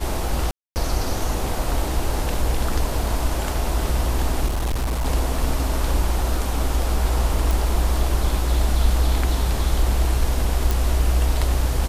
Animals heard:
Black-throated Blue Warbler, Ovenbird